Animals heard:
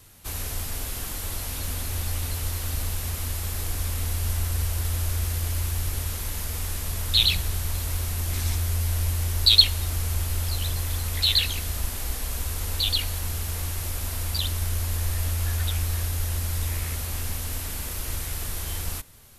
Eurasian Skylark